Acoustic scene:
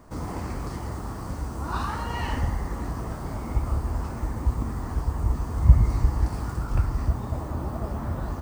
park